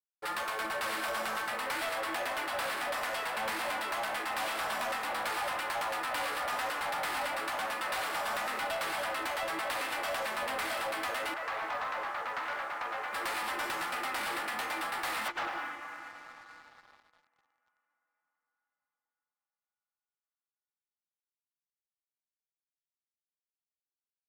Video game music loop
A loop of sound for a video game, or for a suspenseful or a fighting atmosphere. Made with FL Studio.
loop, electronic